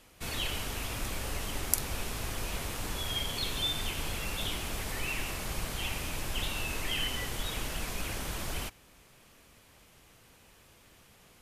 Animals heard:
American Robin, Hermit Thrush